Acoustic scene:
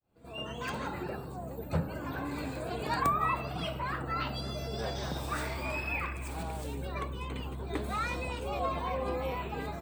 park